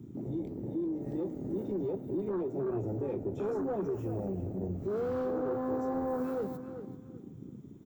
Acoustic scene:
car